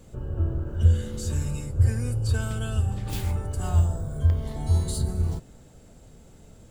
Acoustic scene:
car